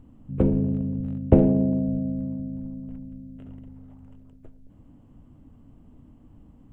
Soft metal gong
Softly tapping a piece of sheet metal held in a clamp. I managed to capture quite a lot of resonance from the metal.
metal, field-recording, piezo-mic, gong